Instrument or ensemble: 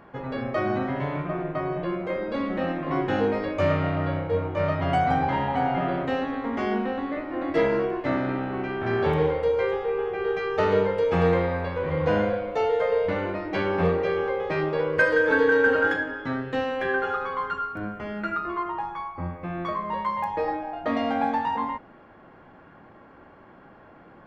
solo piano